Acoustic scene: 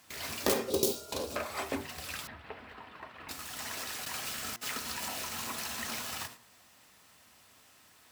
kitchen